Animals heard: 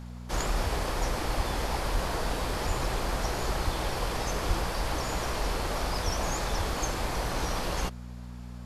Cabanis's Wren